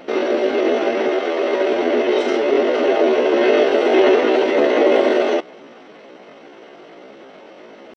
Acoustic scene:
subway